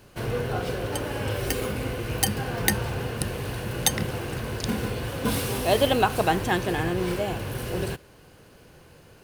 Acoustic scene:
restaurant